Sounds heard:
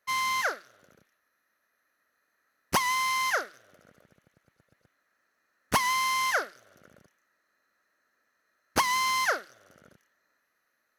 drill, power tool, tools